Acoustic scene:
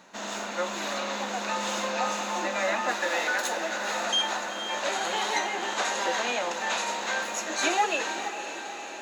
crowded indoor